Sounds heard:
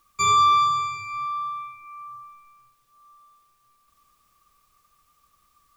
keyboard (musical), musical instrument, music